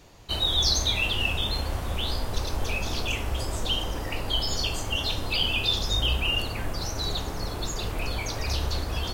Sound of countryside. Sound recorded with a ZOOM H4N Pro and a Rycote Mini Wind Screen.
Son de la campagne. Son enregistré avec un ZOOM H4N Pro et une bonnette Rycote Mini Wind Screen.
agriculture, ambiance, ambience, ambient, background-sound, country, countryside, farmland, field-recording, general-noise, land, nature, rural